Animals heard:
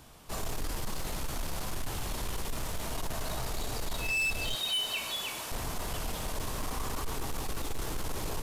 Hermit Thrush, Ovenbird